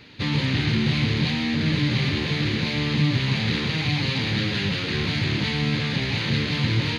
Metal Guitar 10 phrase J 2
metal guitar phrase
guitar, metal